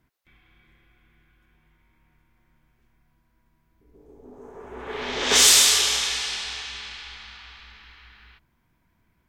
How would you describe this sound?
Cymbal Swell 1
Cymbal played with padded mallets.
Cymbal, Roll, Stereo, Sweep, Swell